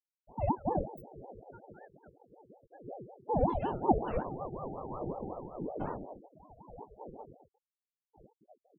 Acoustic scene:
elevator